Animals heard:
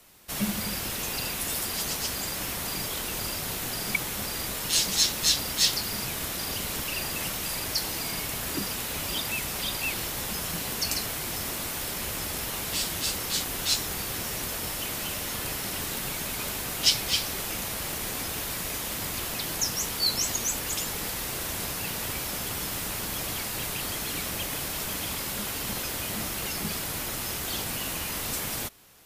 Mariqua Sunbird, Northern Puffback